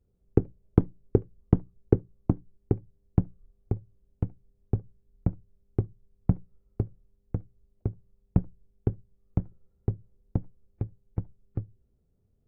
I recorded this , by knocking an object against a big Tupperware so it create more of a hollow spacious sound. The footsteps are very clear therefore these footsteps are for foley for someone walking inside a building of any sort, however the person would be walking on a wooden staircase or floor, because the sound is quite deep and hollow as if someone was walking across a wooden floor.
footsteps, Footsteps-Walking